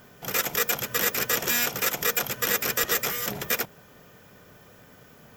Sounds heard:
printer, mechanisms